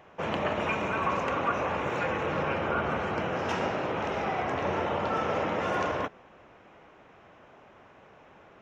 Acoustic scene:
subway station